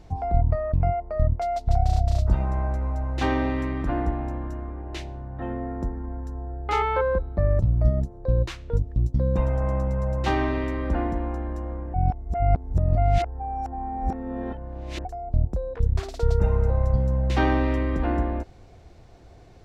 These loops are a set of slow funk-inspired jazz loops with notes of blues overlaying a foundation of trap drums. Slow, atmospheric and reflective, these atmospheric loops work perfectly for backgrounds or transitions for your next project.